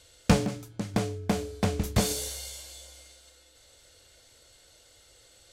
I made these loops about 1yr ago for a project I was working on. I know how difficult it is to find free drum loops in odd time signatures, so I thought I'd share them
180bpm, 4, 5, acoustic, drum, jazz, kit, loop, polyrhythm